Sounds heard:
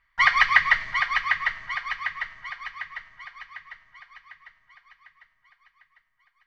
bird vocalization and bird call and bird song, bird, wild animals, animal